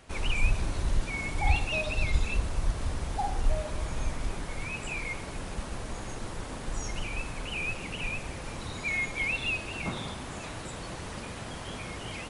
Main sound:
bird chirp